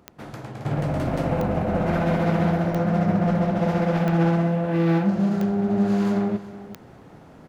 Hoellische Harmonics Part II
My "Falltuer Samplepack" deals with the mysterious sounds i recorded from the door to the loft of our appartement :O
The Recordings are made with a Tascam DR-05 in Stereo. I added a low- and hipass and some fadeouts to make the sounds more enjoyable but apart from that it's raw
dr-05, dynamic, ghosts, haunted, metall, scary, trapdoor